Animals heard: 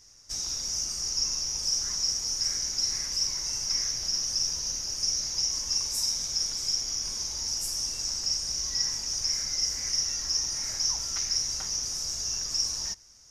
Black-faced Antthrush, Collared Trogon, Gray Antbird, Plain-winged Antshrike, Purple-throated Fruitcrow